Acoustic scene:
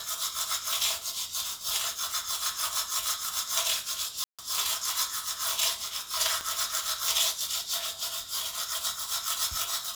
restroom